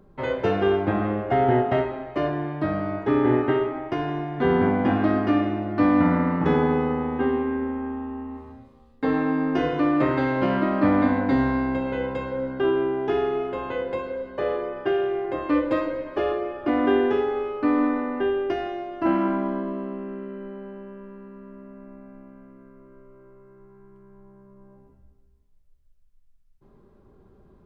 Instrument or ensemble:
solo piano